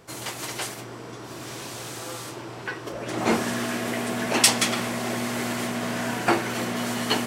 doing dishes
This is a recording of a barista washing dishes at the Folsom St. Coffee Co. in Boulder, Colorado. The water sprayer is heard, along with dishes crashing together as they are prepared to go into the dishwasher.
coffee, dishes, dishwasher, shop, sink